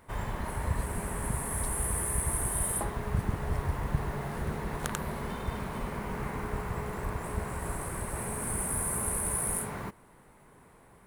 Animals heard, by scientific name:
Tettigonia cantans